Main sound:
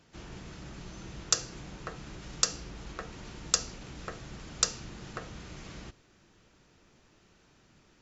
valve